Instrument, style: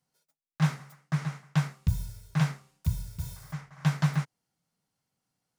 drum kit, neworleans